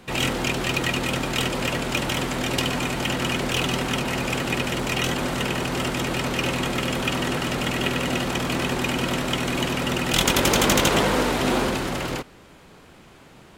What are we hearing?
Old Tractor Starting and Engine Noises
Antique American tractor starting and engine noises. Recorded in Cullinan, South Africa. The owner was unaware of the model, only mentioned it's an American tractor that is over 40 years old.
Tractor, Vehicle, Start, Engine-noises, OWI